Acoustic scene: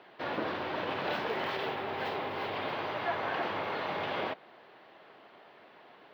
bus